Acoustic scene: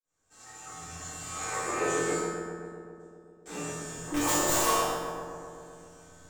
restroom